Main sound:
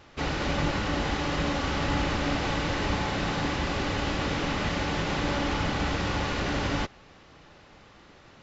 fan